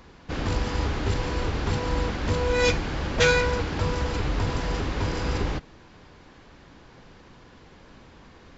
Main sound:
slide rail